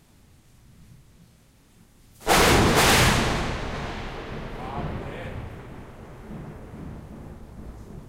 scary thunder and lightning
Recorded using a Zoom r 16 and a Shure Sm 81 mic, The only problem with the sample is me saying Baap Re(which means O My God) at the end, which fortunately can be edited out, The Sample can also pass as a GunShot :)